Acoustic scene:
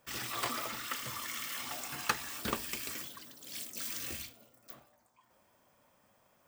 kitchen